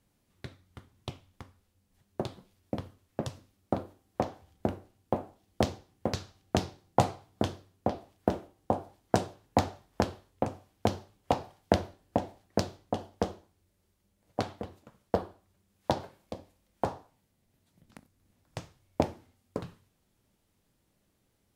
Various shoes and rhythms of walking, although they do sound somewhat artificial